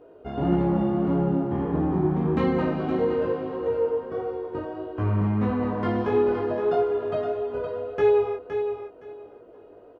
Short melancholic theme on piano
The beauty of minor6 chords which I love the most.